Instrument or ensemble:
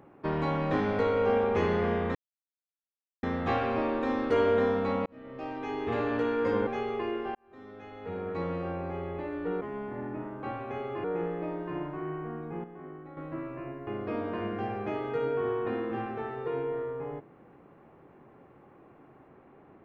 solo piano